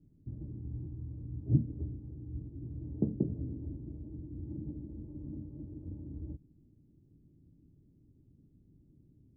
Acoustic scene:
kitchen